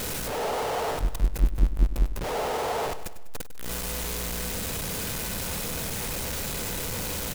A weird, almost organic machine noise.
machine, mechanical, organic, weird